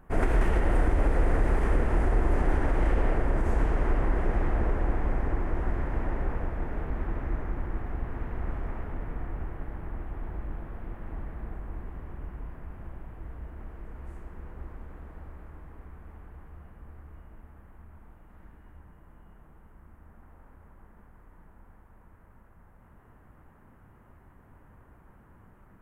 Earth Subway Train Pass
Inside the earth, flows the passangers like blood cells through the veins of our body. Late at night I recorded a subway train stopping and starting again.Sony Minidisk, Logic 7 pro EQ and SubBass